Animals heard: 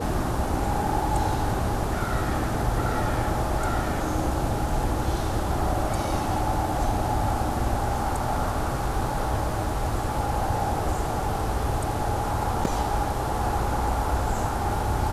American Crow